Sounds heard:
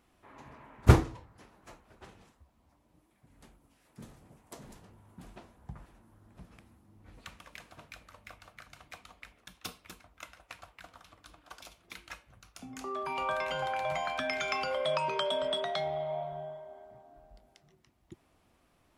footsteps, keyboard typing, phone ringing, window open close